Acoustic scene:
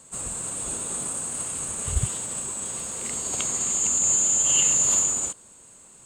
park